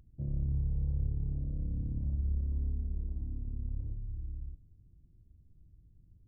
Cherno Alpha Horn
I downloaded a simple boat horn that user felix.blume had recorded in Istanbul. I was looking to recreate the Cherno Alpha's horn from Pacific rim, since I had just watched the movie and the horns were mainly the reason I had so much interest in it.
Mind you, I work back and forth from Audacity and FL Studio while creating my sounds, but I mainly work in FL studio.
After I had cropped the boat horn, I added a Fruity Bass Boost filter, both knobs at 100%, I added a Fruity Fast LP filter, created an automation clip for the cutoff which placed itself in the Playlist along with the cropped sound, and I adjusted the wave-curve for it to make the sound vibrate at a reasonable frequency so that the horn wouldn't vibrate faster than its base pitch.
I then exported that, re-imported it and added another Fruity Fast LP filter to make the vibrating sound a little more soft, and assigned the re-imported audio file so that it could be modified by the pitch modifier in fl studio.
Cherno-Alpha, Titan, Pacific-Rim, Boat-Horn, blume, Jaeger, Kaiju, Horn, cherno, felix